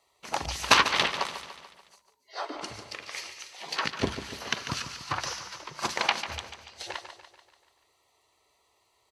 Leafing through paper